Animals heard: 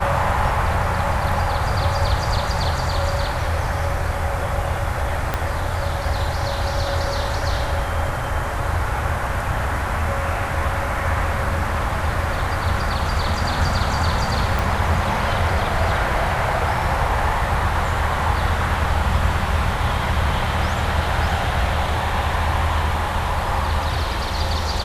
Ovenbird, unidentified bird